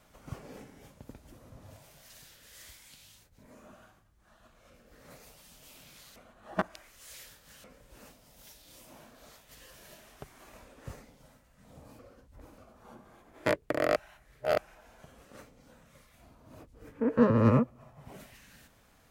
texture plastic
sound texture- plastic. created by slowly pressing & moving my fingers on an old Nagra III case.
MJ KM-319-> TC SK48.
movement, plastic, slow-movement, texture